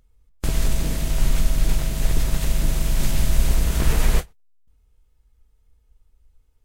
The sound a vinyl record player makes as the needle seeks the start of a music track on a 12" vinyl disc I found it on a music file I've just discovered.